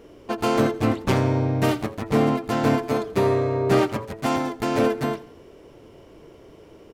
Electro-acoustic guitare loop in C dorian. 115bpm
It doesn't encompasses the effect of the soundboard.
You should apply (convolve) a guitar soundboard impulse response to this sound to make it sound more natural.